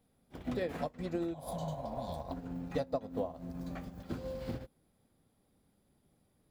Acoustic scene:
restaurant